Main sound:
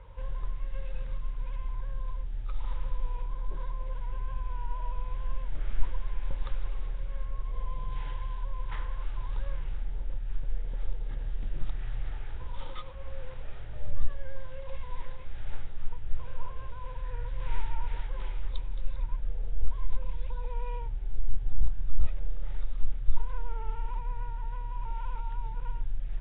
mosquito